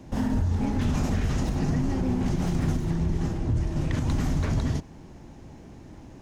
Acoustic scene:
bus